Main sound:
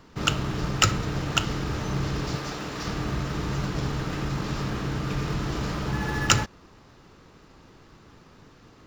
valve